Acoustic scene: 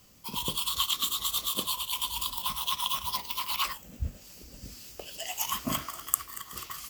restroom